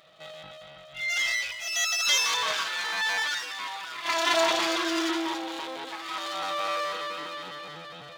MOV. solo cuc
Wah-Wah guitar solo edited by Logic 6 with phasers, delays, distortion, flangers, noise filters and some chorus.
noise, electronic